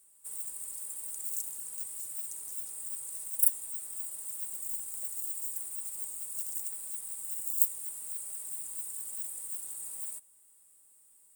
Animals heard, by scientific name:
Tessellana tessellata